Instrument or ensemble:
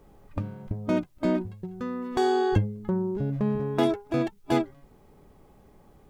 acoustic guitar